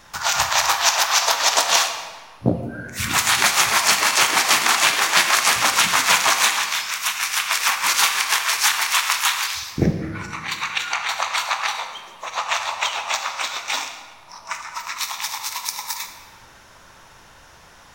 Tooth-brush bruising-teeth tooth brush brushing teeth vibrations toothbrush brushes cleaning
bruising-teeth, brush, brushes, brushing, cleaning, teeth, tooth, toothbrush, Tooth-brush, vibrations